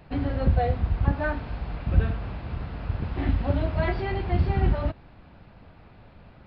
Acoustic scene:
residential area